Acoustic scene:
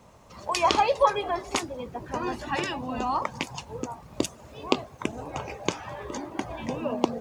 residential area